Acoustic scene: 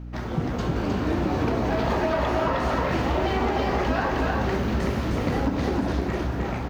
crowded indoor